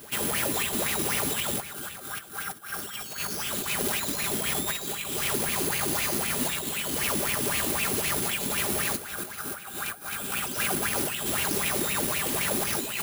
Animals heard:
American Crow, Black-throated Green Warbler, Cedar Waxwing, Eastern Wood pewee, Red-eyed Vireo